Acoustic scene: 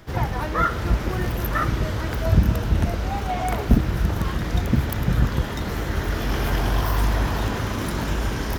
residential area